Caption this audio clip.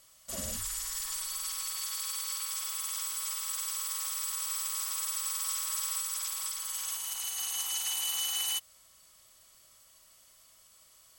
This is weird spooky alien stuff, made with my voice, audio edited and some weird midi stuff.